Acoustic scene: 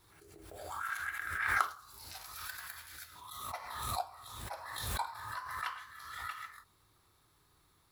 restroom